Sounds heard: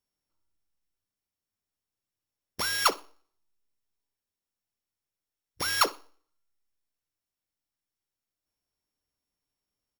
drill, power tool, tools